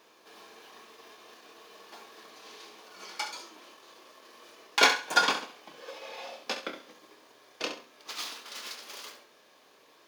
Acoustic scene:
kitchen